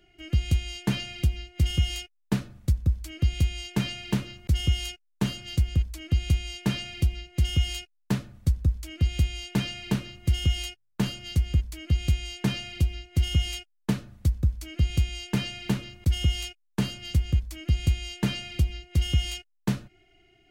Jazzy Hip-Hop Instrumental Beat 2
My second hip hop jazz loop, plz check out my first loop too!
This was solely composed by myself and can be used for any purposes.
beats, Drum, Hop, horn, instrumental, jazz, Loop, Rap